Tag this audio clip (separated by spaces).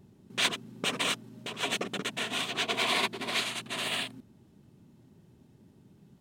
Foley sample